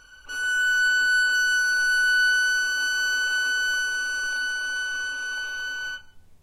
violin arco non vib F#5
violin arco non vibrato
non, vibrato, violin